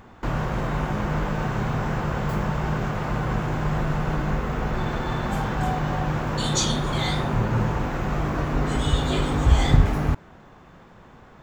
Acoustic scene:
elevator